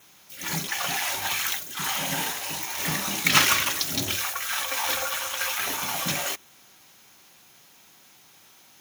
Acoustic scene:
kitchen